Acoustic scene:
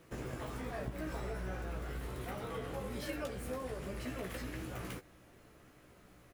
crowded indoor